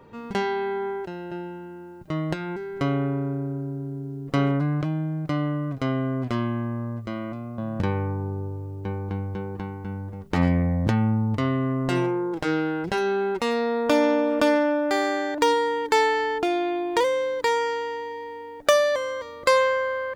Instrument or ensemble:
acoustic guitar